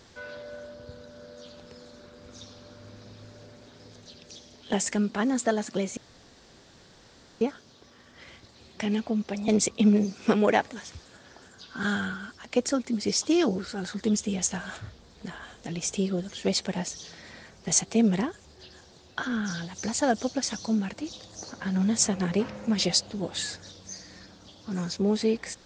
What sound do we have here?
Guacimara Martínez
Record de la Plaça de l'Església
Remembrance of the Church Square
Brossart, Square, Bells, Esglesia, Remembrance, Church, Teacher, Bordils, Campanes